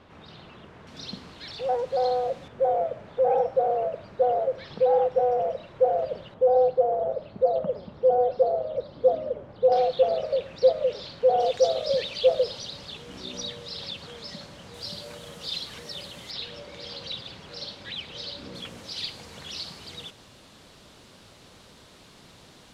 A Woodpigeon cooing
winter, nature, ambiance, birds, south-spain, forest, field-recording, pigeon